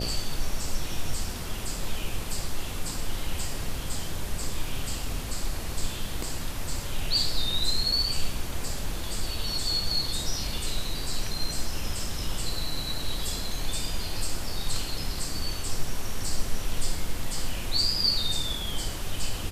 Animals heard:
Black-throated Green Warbler, Eastern Chipmunk, Eastern Wood pewee, Red-eyed Vireo, Winter Wren